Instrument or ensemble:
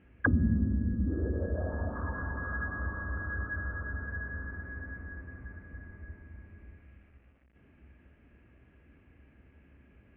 grand piano